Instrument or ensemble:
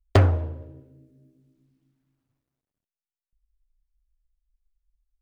frame drum